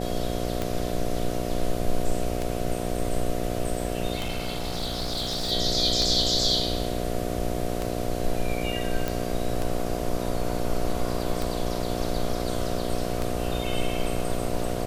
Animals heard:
Hermit Thrush, Ovenbird, Unknown, Winter Wren, Wood Thrush